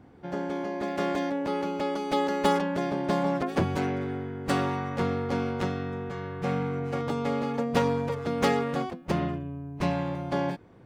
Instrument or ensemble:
acoustic guitar